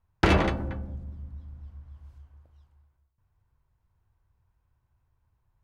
Recorded with a Sony PCM-D50.
Jumping on a big rusty plate on a construction site.